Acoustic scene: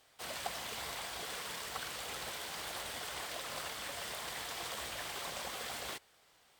park